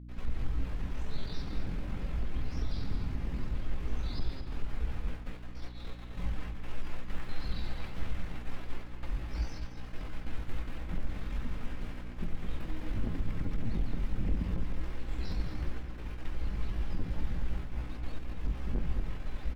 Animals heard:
Red-eyed Vireo